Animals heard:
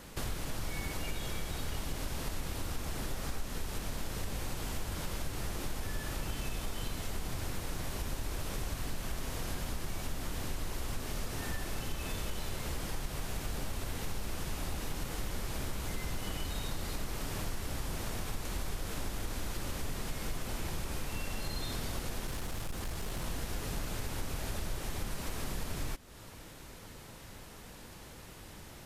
Hermit Thrush